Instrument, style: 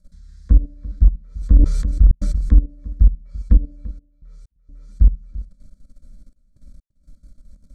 drum kit, dance